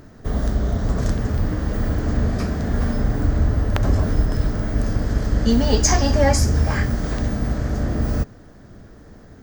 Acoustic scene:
bus